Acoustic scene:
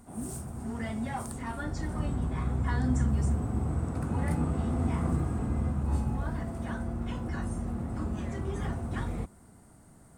bus